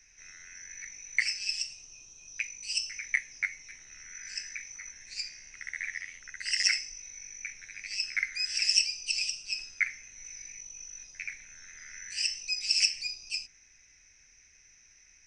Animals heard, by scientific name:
Dendropsophus minutus, Pithecopus azureus